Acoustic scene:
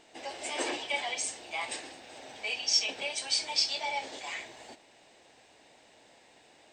subway